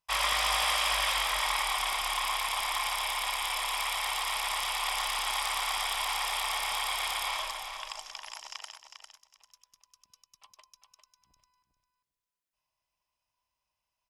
Engine Start
a DIY surface microphone pressed up against a Mazda 3 engine and starting it up. Sounds quite thin compared to if it was recorded off the surface.
engine, vibrate, vibrating